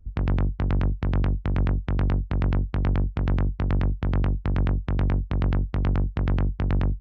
Fractal Tribe - 3-Serum x64
Rolling psytrance bassline in the key of G designed by myself with Serum Vst in Ableton for a track never released.
want that pro bass sound?